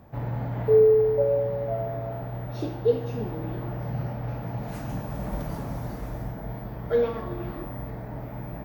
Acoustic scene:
elevator